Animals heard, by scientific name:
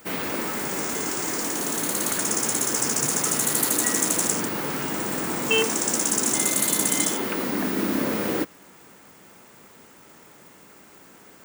Chorthippus biguttulus